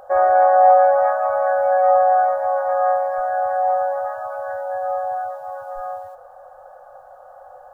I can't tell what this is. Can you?
[11] s-piano penta up 1
Piano piece I played on my Casio synth. This is a barely adjusted recording with a record-tapeish chorus already added in the synth.
upwards, tape, pentatonic, piano, notes